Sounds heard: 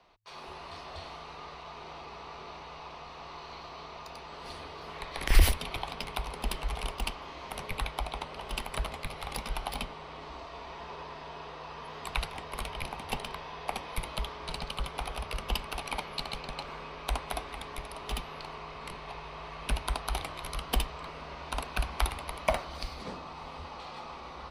keyboard typing, vacuum cleaner